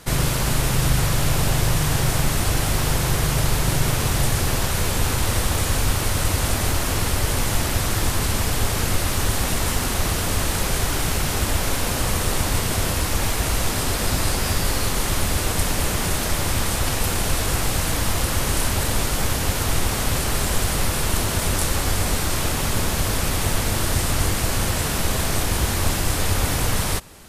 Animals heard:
Orange-crowned Warbler